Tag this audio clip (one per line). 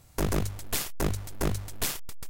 bertill
crushed
destroyed
drums
free
needle
pin